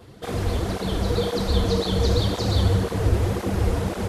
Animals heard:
Ovenbird